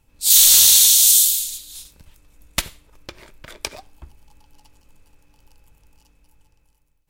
Coke bottle open
opening a plastic bottle of coca-cola (125 ml)
coke, kitchen, coca-cola, bottle, open